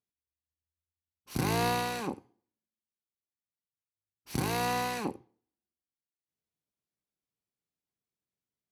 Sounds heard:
drill, power tool, tools